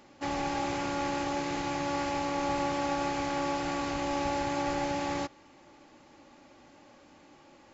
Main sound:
fan